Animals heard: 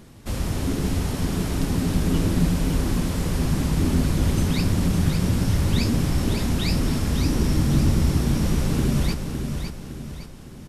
Azara's Spinetail